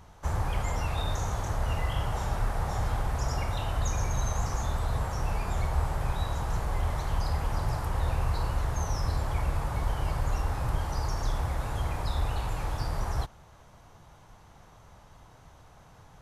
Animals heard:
Gray Catbird